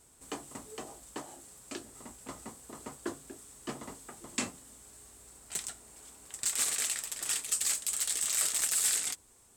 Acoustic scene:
kitchen